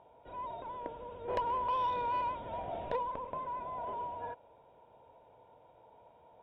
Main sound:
mosquito